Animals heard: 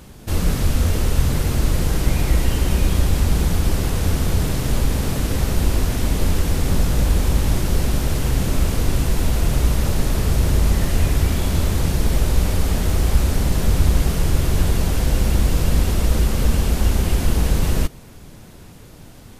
Swainson's Thrush